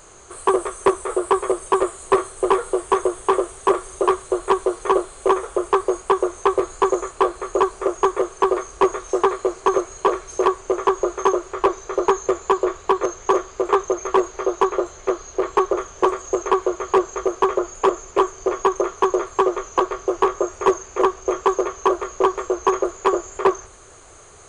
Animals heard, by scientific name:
Boana faber